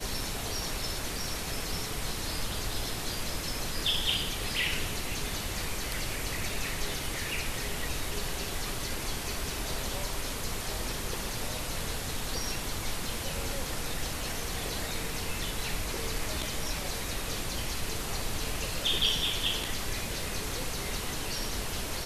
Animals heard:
Shelley's Starling, Yellow-whiskered Greenbul